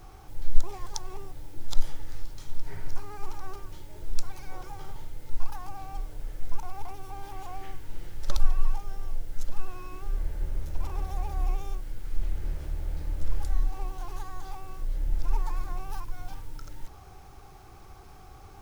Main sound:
mosquito